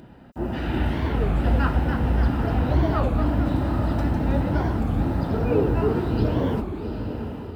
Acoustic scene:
park